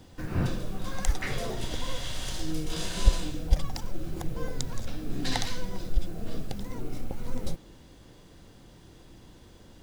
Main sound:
mosquito